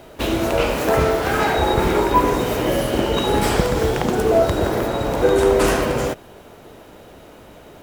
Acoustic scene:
subway station